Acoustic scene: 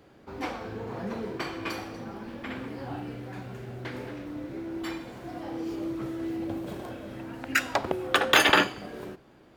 crowded indoor